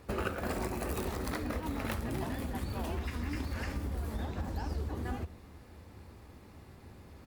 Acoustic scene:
park